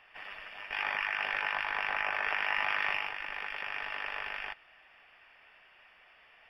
QRM local 80 m mode AM
QRM listened in AM mode on 80 m band in my QTH JN79EK. If I use CW mode listening and narrow filter, the QRM is mostly worse. Strength: peaks S9+40 dB. Sometimes any traffic impossible.
From -41st sec. of record is possible to heard my tuning around frequency.
AM, amateur-radio, jamming, QRM